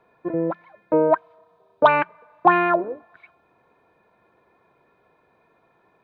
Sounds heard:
guitar, plucked string instrument, musical instrument, music